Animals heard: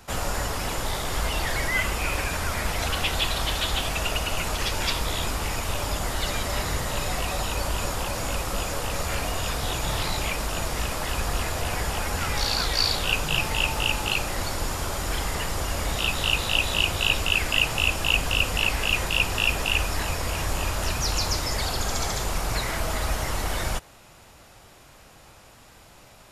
Yellow-breasted Apalis